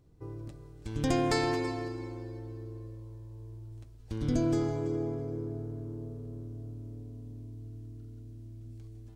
slow, dreamy, 7th chords played on a nylon string guitar.